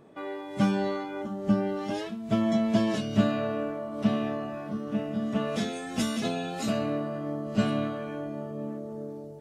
Slide guitar testing
Just testing how the mic is handling the western guitar. Don't mind lousy playing and a guitar slightly out of tune.
guitar, music, slide, test